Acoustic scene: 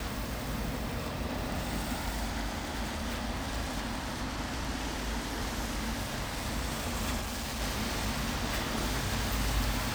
street